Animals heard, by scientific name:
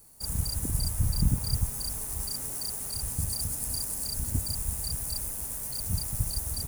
Gryllus campestris